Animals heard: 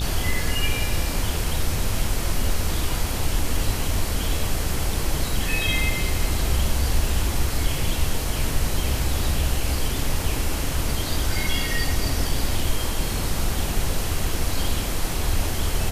Red-eyed Vireo, Wood Thrush, Yellow-rumped Warbler